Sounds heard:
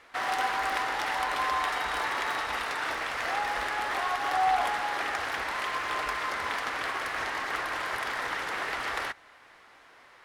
applause, cheering, human group actions